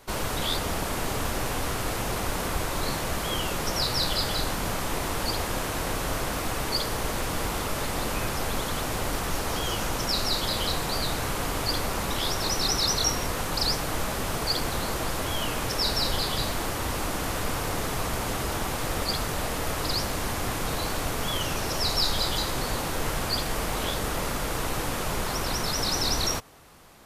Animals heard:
Dusky Flycatcher, Fox Sparrow, MacGillivray's Warbler